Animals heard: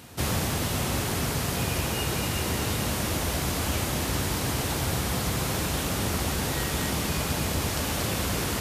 Hermit Thrush